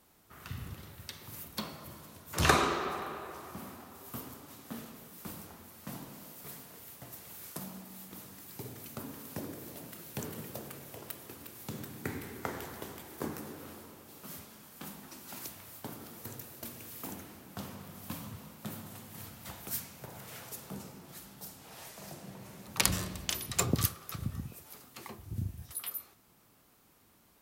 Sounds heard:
door open close, footsteps, keychain